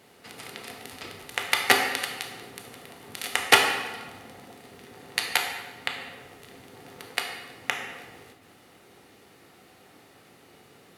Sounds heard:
crackle